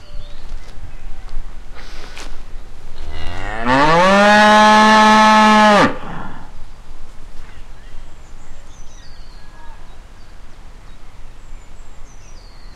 Cow moo #5
A very loud moo, expertly executed by the cow concerned, showing herself to be in particularly good voice on this fine day. Probably the best of the bunch in this sound pack.
cattle, countryside, cow, cows, farm, farm-animals, lowing, moo, mooing